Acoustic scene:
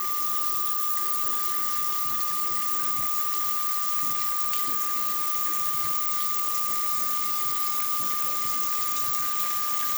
restroom